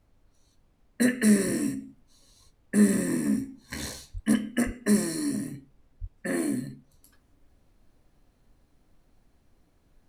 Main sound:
throat clearing